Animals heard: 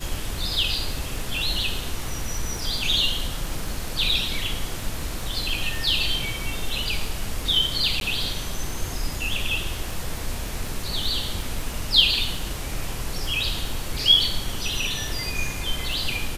Black-throated Green Warbler, Blue-headed Vireo, Hermit Thrush, Red-eyed Vireo